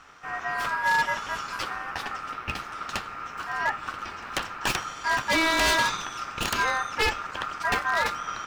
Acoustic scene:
park